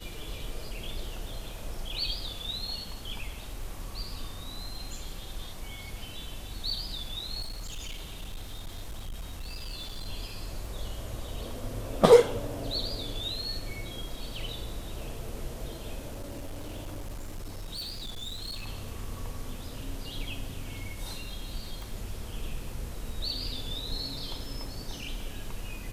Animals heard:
Black-capped Chickadee, Black-throated Green Warbler, Eastern Wood pewee, Hermit Thrush, Red-eyed Vireo